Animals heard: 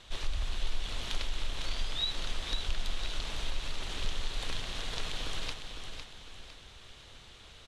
Hawaii Amakihi